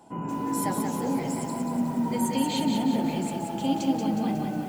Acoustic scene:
subway